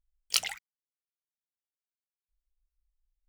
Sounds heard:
splash and splatter, liquid